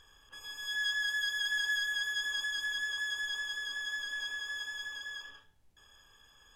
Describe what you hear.
violin arco vib G#5
violin arco vibrato
vibrato, violin